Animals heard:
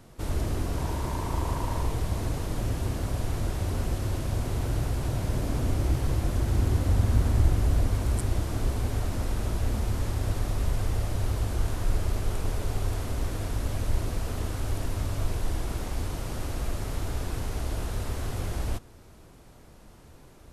unidentified bird